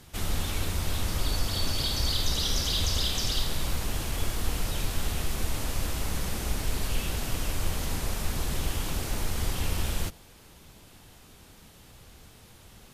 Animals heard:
Black-throated Green Warbler, Ovenbird, Red-eyed Vireo